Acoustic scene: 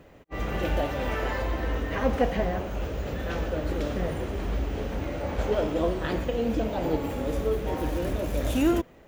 subway station